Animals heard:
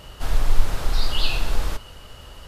Red-eyed Vireo